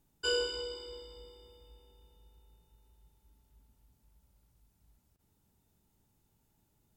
srhoenhut mfp B
A single note played on a Srhoenhut My First Piano. The sample name will let you know the note being played. Recorded with a Sennheiser 8060 into a modified Marantz PMD661.
children, funny, my-first-piano, note, one-shot, piano, sample, srhoenhut, toy